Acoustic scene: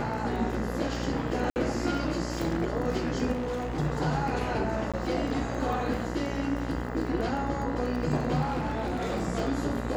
cafe